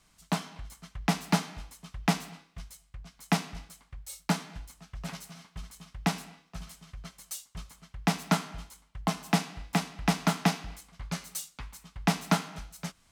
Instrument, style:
drum kit, latin